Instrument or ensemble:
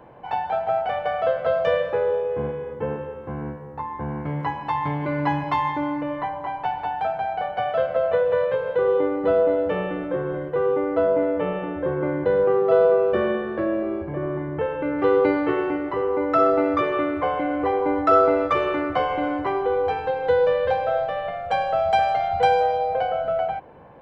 solo piano